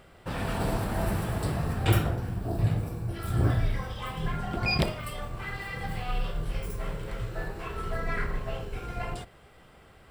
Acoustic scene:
elevator